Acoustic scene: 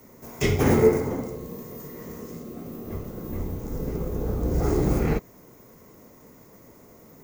elevator